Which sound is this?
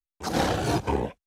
Wolf & Dog Aggressive
Aggressive, bark, dog, growl, howl, wolf